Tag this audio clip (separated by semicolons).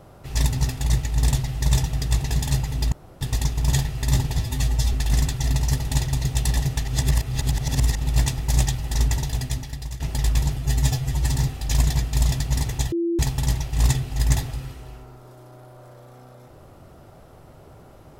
start; motor; engine; v8